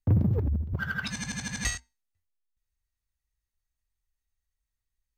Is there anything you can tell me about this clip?
sonokids-omni 05
beep, abstract, filter, cartoon, analog, strange, game, electronic